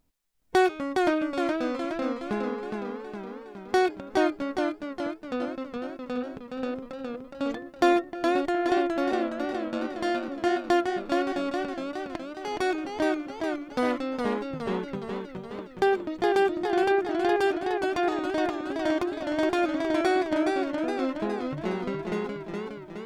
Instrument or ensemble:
acoustic guitar